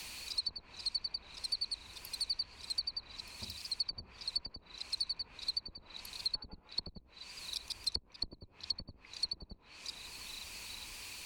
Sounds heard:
cricket, insect, wild animals, animal